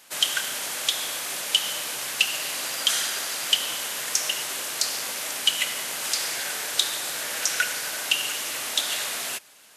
The drops aquaticophone(acuaticófono de gotas) is one of the aquaticophones collection, formed by 8 devices that use real water to run and sound.
water, acuaticofonos, Physics-chemistry-mathematics, campus-gutenberg, water-sounds